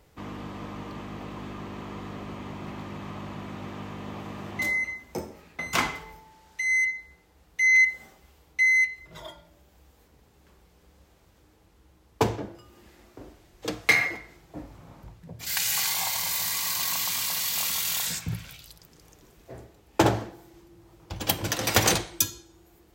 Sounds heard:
cutlery dishes, microwave, running water